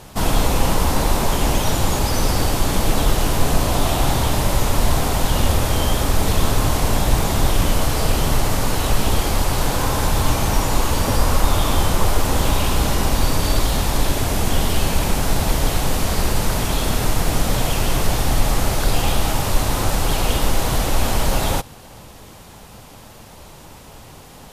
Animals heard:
Black-throated Green Warbler, Brown Creeper, Red-eyed Vireo